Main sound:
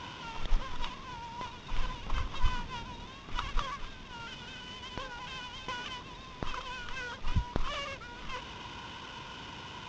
mosquito